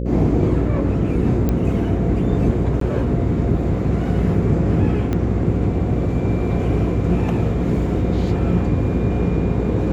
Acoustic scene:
subway